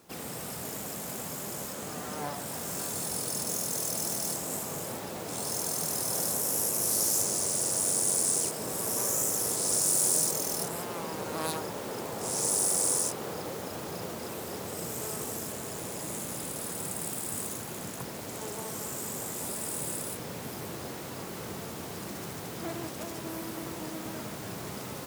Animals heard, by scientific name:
Chorthippus yersini